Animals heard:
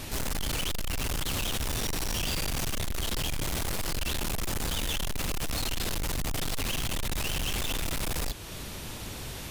Black-throated Green Warbler, Great Crested Flycatcher, Red-eyed Vireo